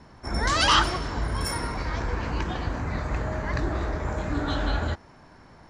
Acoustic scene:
park